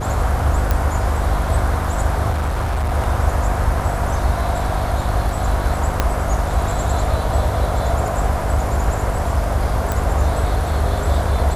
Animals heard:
Black-capped Chickadee